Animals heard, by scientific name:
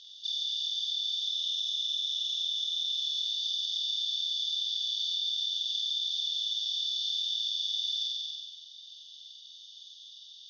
Oecanthus quadripunctatus